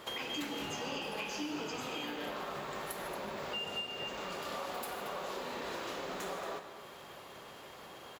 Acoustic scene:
subway station